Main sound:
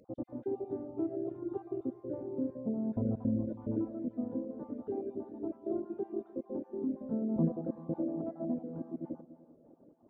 piano